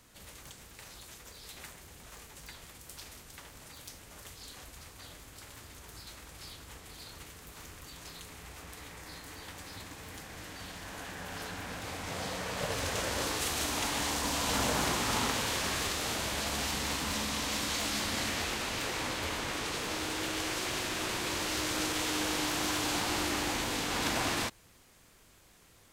panphilova rainy morning 9am sunday
Noise of the Panphilova street, Omsk, Russia. 9am, sunday. Rain. Noise of cars and truck.
XY-stereo.
morning, car, athmosphere, noise, rain, street